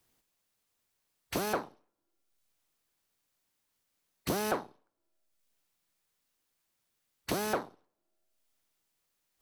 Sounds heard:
drill, power tool, tools